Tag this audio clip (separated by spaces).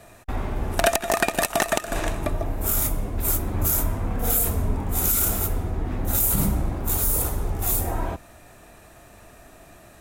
sonoros graff graffiti efectos